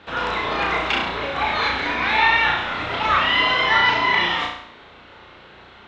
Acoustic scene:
park